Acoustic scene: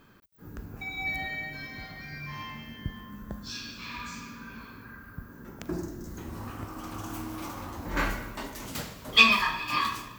elevator